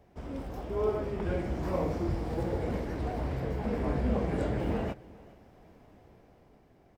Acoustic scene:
subway station